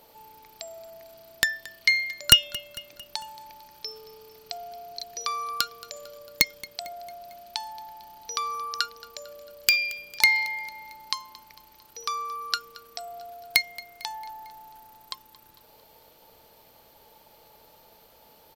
creepy music box
I used Audacity to record this sound with no editing. I used Turtle Beaches x12 to record. The sound was from an old antique wind-up toy mechanism (Music box) that was made in Japan. I covered the metal with my finger to change tone of the song. The song played on the music box was called "Close To You". reminds me The Simpsons Movie.